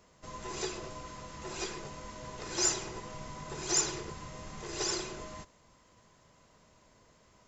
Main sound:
slide rail